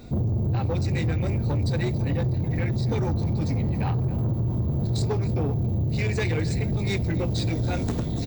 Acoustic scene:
car